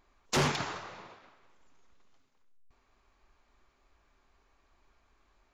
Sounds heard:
gunshot and gunfire, explosion